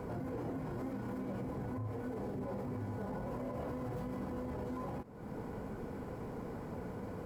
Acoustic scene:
cafe